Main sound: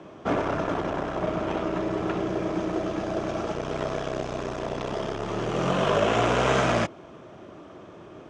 car